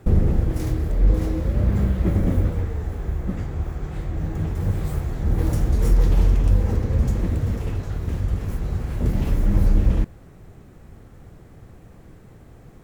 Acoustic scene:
bus